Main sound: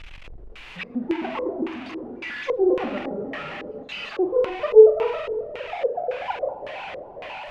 laughter